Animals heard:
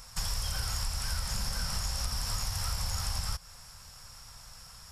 American Crow